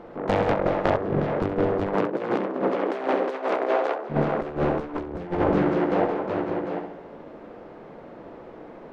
80 bpm Bassy Sound. Dubstep or Dnb, heavily processed. Made in Absynth 5 with the builtin Recorder
80, bass, bpm, electronic, loop, n, processed